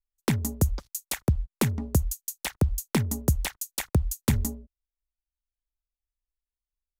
A wheaky drum loop perfect for modern zouk music. Made with FL Studio (90 BPM).